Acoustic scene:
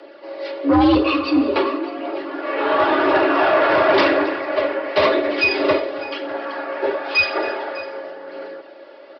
elevator